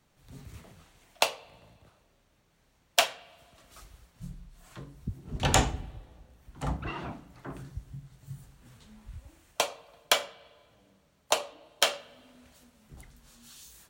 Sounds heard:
door open close, light switch